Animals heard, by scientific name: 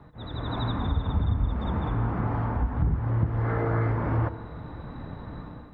Teleogryllus emma